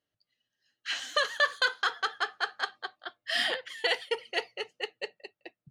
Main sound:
laughter